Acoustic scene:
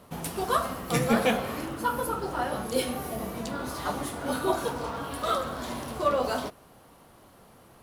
cafe